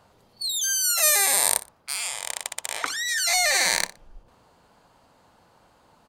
Door Creak sfx
Creak, Squeak, Open, Door